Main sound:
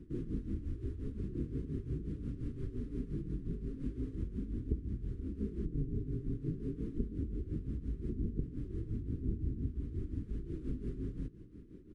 thunder